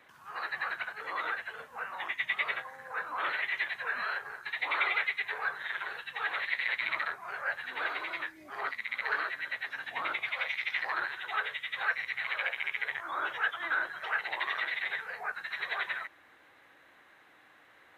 Frogs in summer, river Yauza (Moscow region). Recorded by me with Jiayu G4.